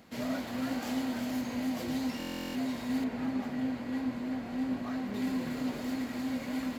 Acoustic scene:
cafe